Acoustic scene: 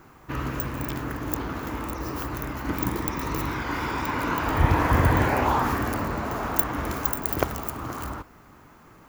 street